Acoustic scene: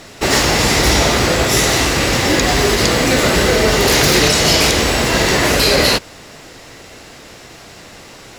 crowded indoor